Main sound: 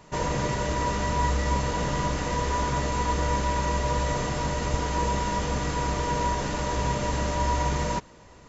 fan